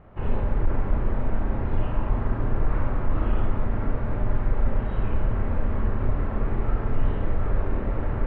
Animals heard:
Red-eyed Vireo